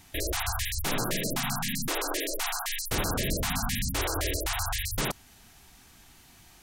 Percussive rhythm elements created with image synth and graphic patterns.
element, image, loop, percussion, soundscape, synth